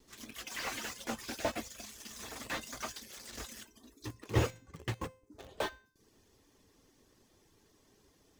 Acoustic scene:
kitchen